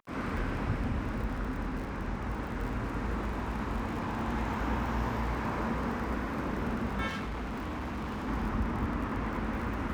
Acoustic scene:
street